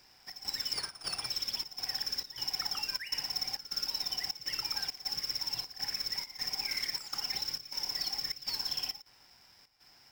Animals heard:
Slate-colored Boubou